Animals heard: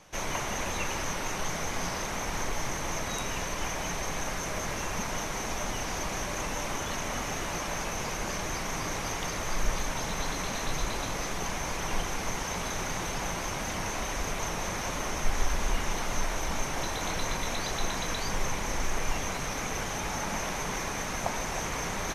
African Bare-eyed Thrush